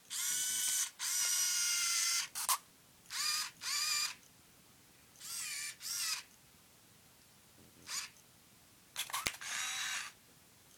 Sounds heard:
camera, mechanisms